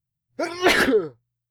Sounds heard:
sneeze, respiratory sounds